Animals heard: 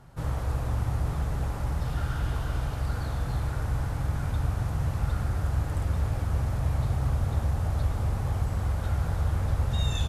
American Crow, Blue Jay, Red-winged Blackbird